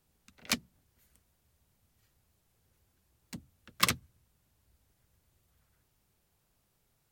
The HVAC fan speed selector on a Mercedes Benz 190E, shot with a Rode NTG-2 from 2" away.